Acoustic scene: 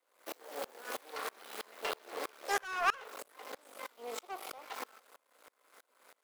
restaurant